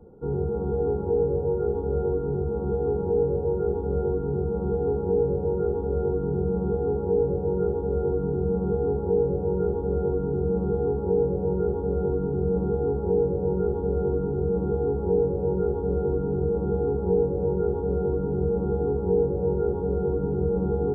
Day 9 9th July Corsica S sinouft
Day 9. Very nice twinkling glow.
Edited in Audacity.
This is a part of the 50 users, 50 days series I am running until 19th August- read all about it here.